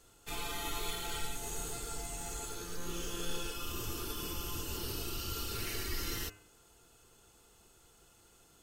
Longer sequences made with image synth using fractals, graphs and other manipulated images. File name usually describes the sound...
image, space, synth